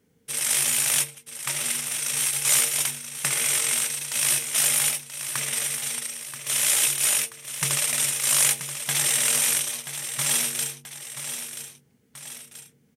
Sound of a Pandeiro, a Brasilian Percussion Instrument